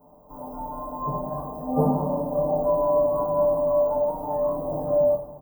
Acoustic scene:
elevator